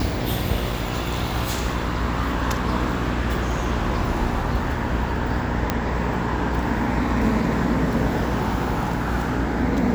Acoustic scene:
street